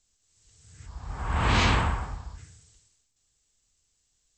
just a sweep